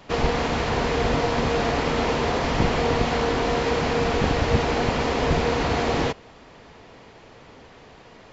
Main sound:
fan